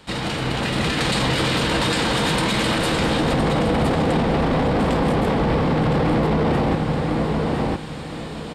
GunRange Mega13
Retracting target at an indoor gun shooting range